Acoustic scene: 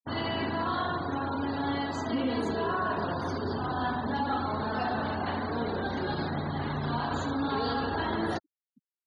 cafe